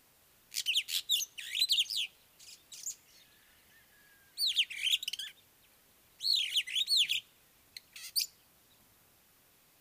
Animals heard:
Superb Starling